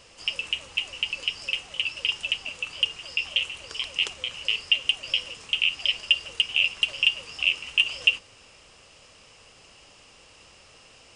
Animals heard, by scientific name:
Physalaemus cuvieri, Sphaenorhynchus surdus